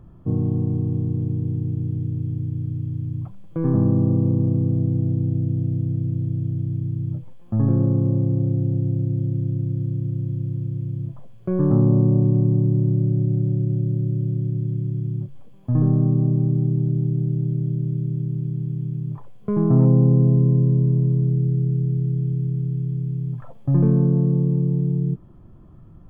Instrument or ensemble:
electric guitar